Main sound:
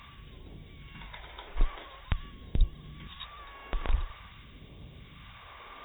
mosquito